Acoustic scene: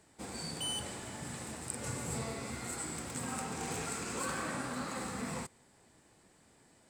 subway station